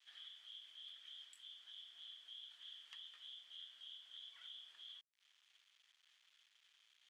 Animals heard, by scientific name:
Velarifictorus micado